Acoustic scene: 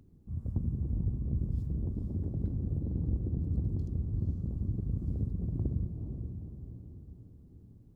car